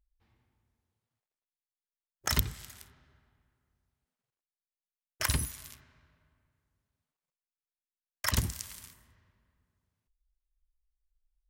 These are series of various flash bulb pop sounds designed by me for the war-themed short film project.
I've decided to create those myself from scratch, because I could not find any proper recordings of those rare vintage flash bulb which were closed lamps that contained a magnesium filament along with oxygen gas that would be ignited and create a significant pop followed by short crackle. Examples and also a reference for these I took from the opening scene of "Watchmen" (film, 2009) directed by Zack Snyder.
Materials from Soundly Pro library.